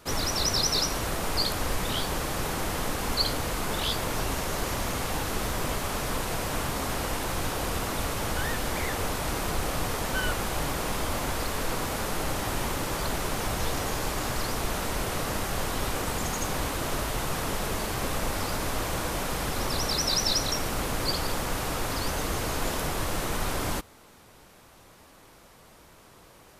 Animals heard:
Dusky Flycatcher, MacGillivray's Warbler, Mountain Chickadee